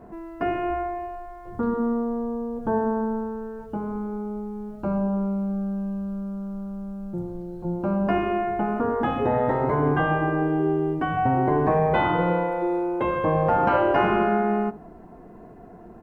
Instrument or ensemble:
solo piano